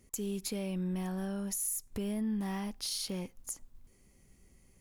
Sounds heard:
female speech and woman speaking, speech, human voice